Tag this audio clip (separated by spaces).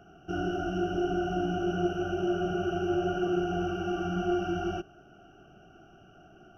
multisample diffuse crickets cosmic outer-space soundscape artificial pad ambient space drone celestial noise experimental